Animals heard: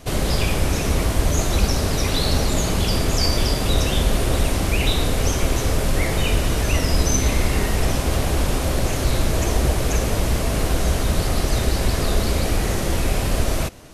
Eastern Kingbird, Gray Catbird